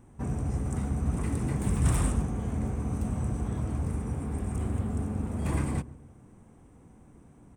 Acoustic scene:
bus